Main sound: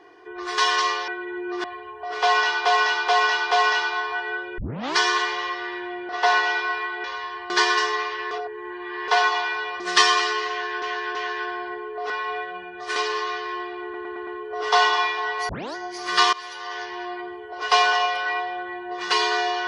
bell